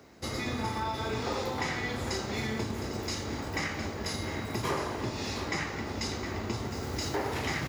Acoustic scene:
cafe